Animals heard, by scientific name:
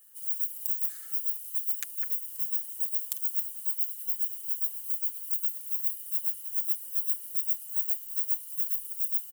Platycleis intermedia